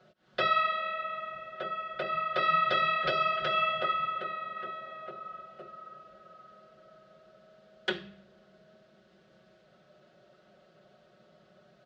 Detuned Piano Simple 4
series of broken piano recordings
made with zoom h4n
anxious, dark, destroyed, haunted, horror, macabre, untuned, upright-piano